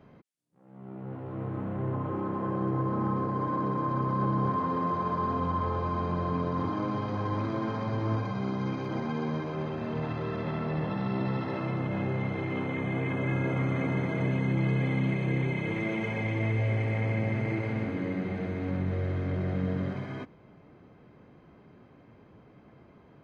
Twilight three
guess this sound would fit with some kind of alien or horror stuff... Made with Cubase SE